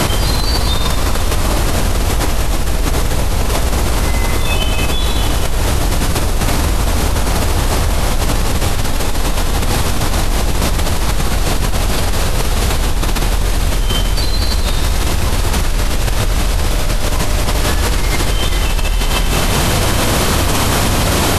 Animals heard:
Hermit Thrush